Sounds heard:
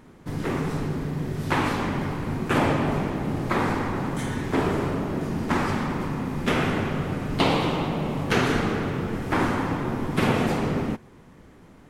walk and footsteps